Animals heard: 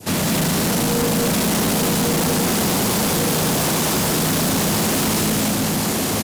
Blackburnian Warbler, Mourning Dove